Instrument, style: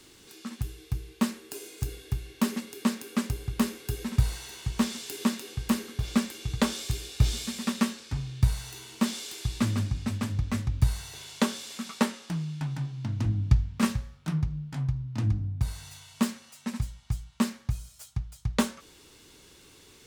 drum kit, rock